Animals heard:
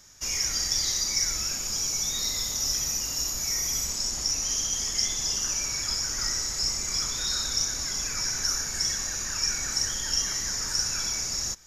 Buff-throated Woodcreeper, Hauxwell's Thrush, Piratic Flycatcher, Thrush-like Wren